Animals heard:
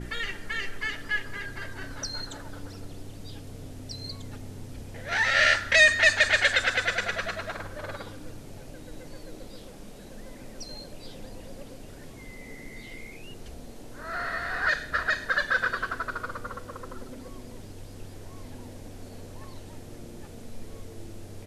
Chinese Hwamei, Erckel's Francolin, Hawaii Amakihi, Warbling White-eye